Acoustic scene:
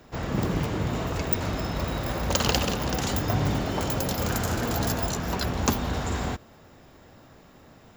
subway station